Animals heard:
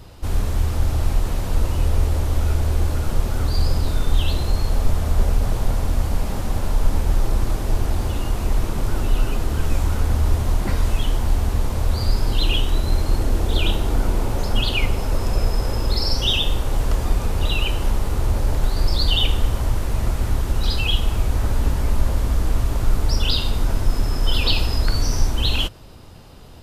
Black-throated Green Warbler, Eastern Wood pewee, Red-eyed Vireo